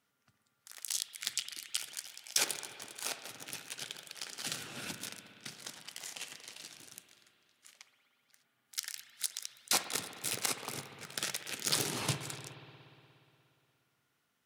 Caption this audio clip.
Opening cheese slice packet
Opening an individual slice of cheese
cheese, open, plastic, peel, packet